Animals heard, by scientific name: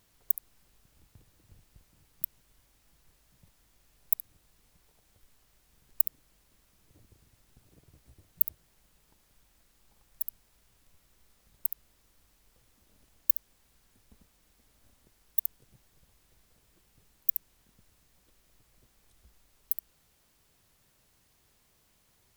Leptophyes laticauda